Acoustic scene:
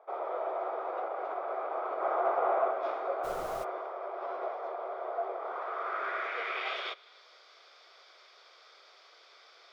bus